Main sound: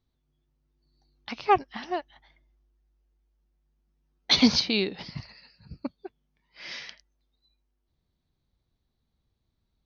sneeze